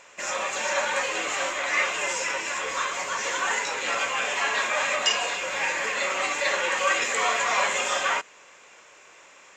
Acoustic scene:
crowded indoor